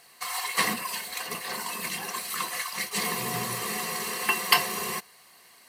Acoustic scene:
kitchen